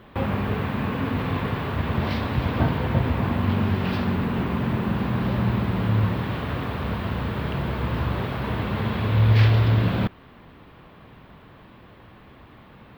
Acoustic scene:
residential area